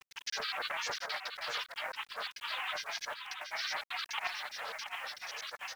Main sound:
fan